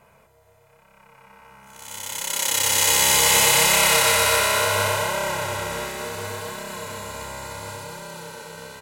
Time reversal
horror-effects, terrifying, horror, sf, thrill, horror-fx, suspense, terror, drama